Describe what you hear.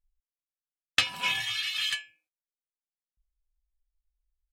Sliding Metal 11
blacksmith, clang, iron, metal, metallic, rod, shield, shiny, slide, steel